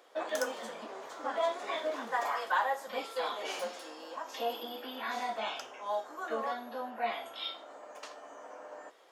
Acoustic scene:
bus